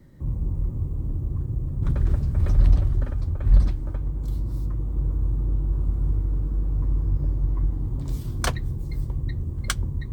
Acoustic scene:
car